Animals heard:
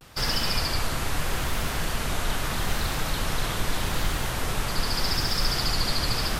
Dark-eyed Junco, Ovenbird